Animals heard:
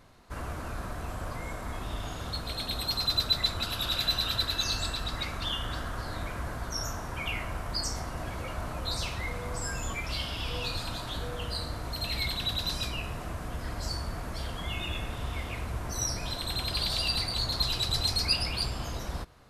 Gray Catbird, Red-winged Blackbird